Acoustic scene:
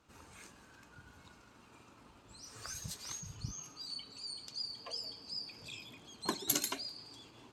residential area